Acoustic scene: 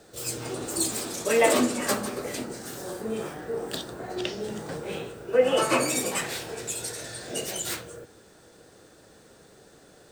elevator